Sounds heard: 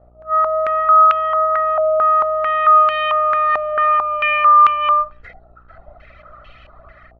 wind instrument and woodwind instrument, musical instrument, music